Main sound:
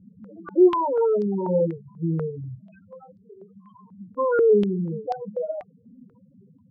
sigh